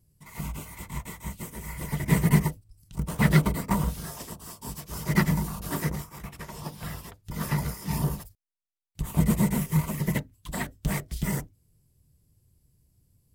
Pencil on paper scribbling.
Recorded with H5 Zoom with NTG-3 mic.